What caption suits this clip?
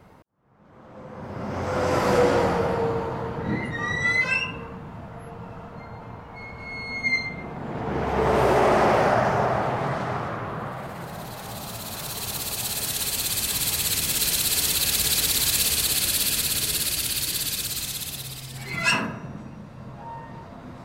#5 Once upon a time in 'De Kanaalzone'
A mixture of transportation sounds: a truck driving by, a diesel locomotive coming to a halt, gas escaping from a valve, mechanical rattles...
rattle, Harbor, squeak, train, truck, traffic, transport